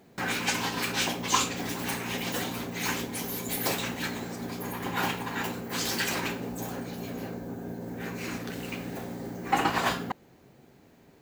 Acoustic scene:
kitchen